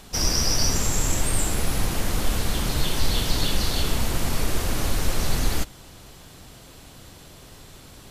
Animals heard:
Blackburnian Warbler, Ovenbird